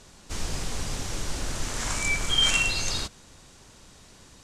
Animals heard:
Hermit Thrush